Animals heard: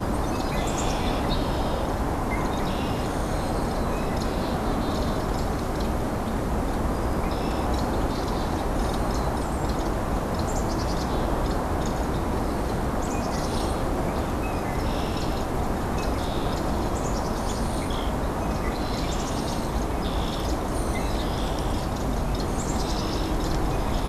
Black-capped Chickadee, unidentified bird